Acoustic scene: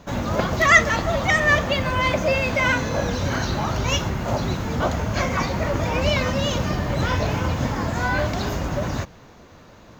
park